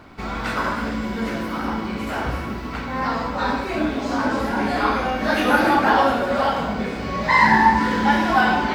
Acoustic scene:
crowded indoor